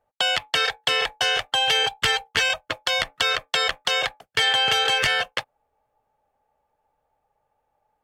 Funky Electric Guitar Sample 9 - 90 BPM
Recorded using a Gibson Les Paul with P90 pickups into Ableton with minor processing.